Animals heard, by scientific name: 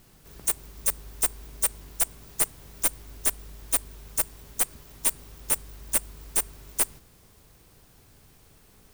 Eupholidoptera smyrnensis